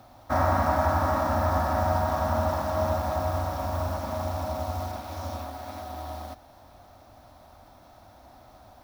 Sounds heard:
gong, percussion, musical instrument, music